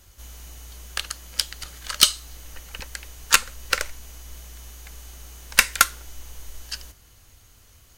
Bolt Action rifle handling
An old Eastern European .22 training rifle being handled. I used a small desktop mic (not sure of the brand name, but it was pretty cheap), recording directly into my computer. Recorded in a small room. Cocking, dry-firing, magazine removal/insertion, etc. included on the recording.